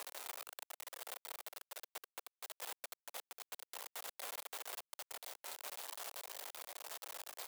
Recorded with Sony PCM-D50 in June 2014 on the cableway in the Carpathians, Ukraine.
birds, nature, ropeway, summer, PCM-D50, water, field-recording, sony